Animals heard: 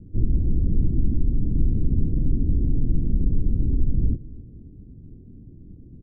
Red-eyed Vireo